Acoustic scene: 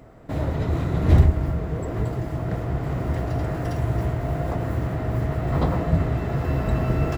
subway